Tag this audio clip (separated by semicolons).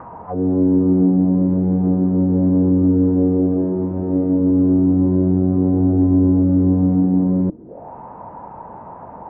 Strings; Multisample; Synth; Bowed